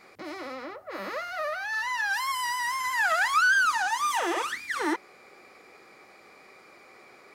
sounds produced rubbing with my finger over a polished surface, my remind of a variety of things